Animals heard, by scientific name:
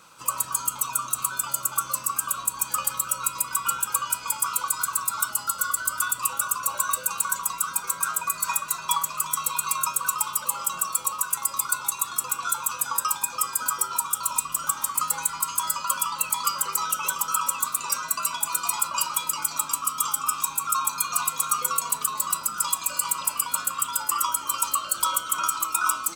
Decticus albifrons